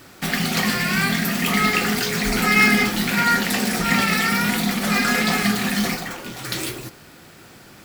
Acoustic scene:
restroom